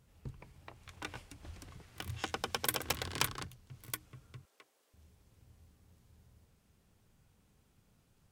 chair sitting 2
By request.
Foley sounds of person sitting in a wooden and canvas folding chair. 2 of 8. You may catch some clothing noises if you boost the levels.
AKG condenser microphone M-Audio Delta AP
wood, creek, soundeffect, chair, sit, foley